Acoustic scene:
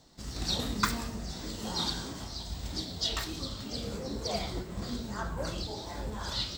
residential area